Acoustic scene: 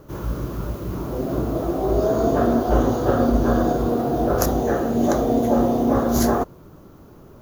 elevator